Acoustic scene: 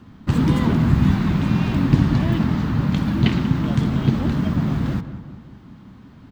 residential area